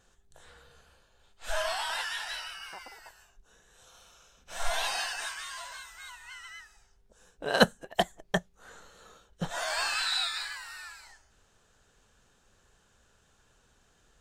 Shakespeares play a death in the play
This sound I recorded , by melodramatically making death sounds into the microphone. I did heavy breathing, wheezy breaths like an asthmatic person or a smoker and I did short pronounced grunts as-well, as if I was getting stabbed. The only editing I did was increase the volume of the track because the original recording was too soft to fully hear.
over, top, Shakespeare, death-Long, death, Melodramatic